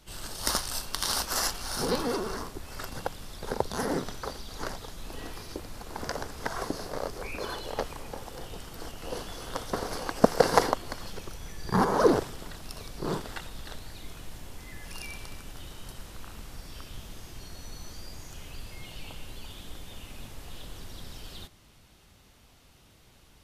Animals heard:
American Robin, Black-throated Green Warbler, Eastern Wood pewee, Ovenbird, Red-breasted Nuthatch, Wood Thrush